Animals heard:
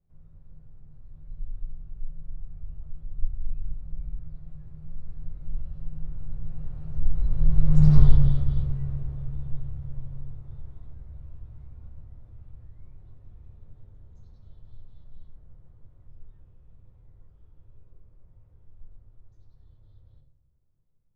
Black-capped Chickadee, Northern Cardinal, Red-winged Blackbird